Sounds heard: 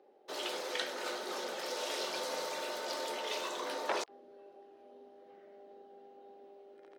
running water